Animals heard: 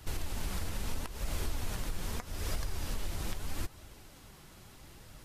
Yellow-rumped Warbler